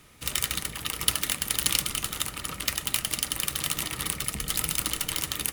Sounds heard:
mechanisms, bicycle, vehicle